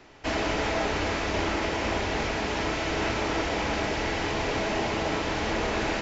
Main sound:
fan